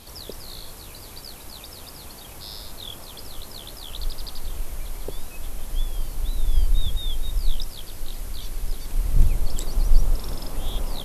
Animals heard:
Eurasian Skylark, Hawaii Amakihi